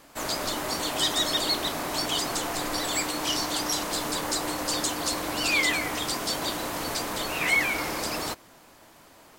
late morning in early autumn outside the village of sayda in the east german erzgebirge forest area.
birdsong, some frogs, forest noises and a distant highway can be heard.
recorded with a zoom h2, 90° dispersion.
athmo, atmo, birds, countryside, field, field-recording, frogs, nature, rural, woodland